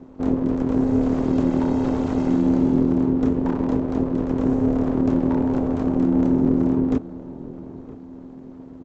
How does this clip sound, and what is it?
The story behind the sign of Scorpio (Scorpius) : The Giant Scorpion Hunter vs The Giant Human Hunter.
This is about the battle between Scorpio and Orion. The battle that was so lively, so remarkable, that it even caught the attention of Zeus, the God of the Sky and the Thunder.
Sounds used:
[2020-03-01].
[2020-03-01].
[2020-03-01].
The story:
It all began with the hunter Orion.
Orion was a giant, and a skilled hunter who used to hunt and kill animals. He one day made a bold claim - that he can kill all living creatures on Earth.
Orion threatened to kill all the creatures in the world, most possibly to impress Artemis, the Goddess of the Wilderness, among others.
Gaia, the Goddess of the Earth, heard about this, and felt that the creatures in the world, her children, were in danger.
She had to do something about Orion, and schemed together with Apollo, the God of the Light and the Art, and who was also the twin brother of Artemis, to assassinate Orion.